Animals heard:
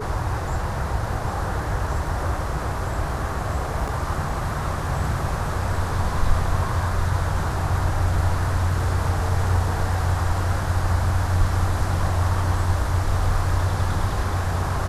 Swamp Sparrow, unidentified bird